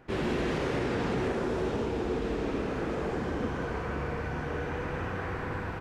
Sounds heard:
train, rail transport, vehicle